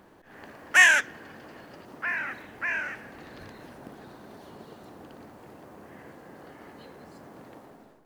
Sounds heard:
bird, wild animals, animal